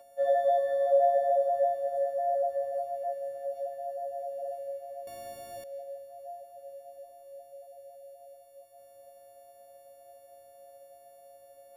Synthetic Bell Sound. Note name and frequency in Hz are approx.
digital, bell, synth